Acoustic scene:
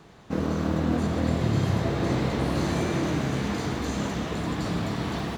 street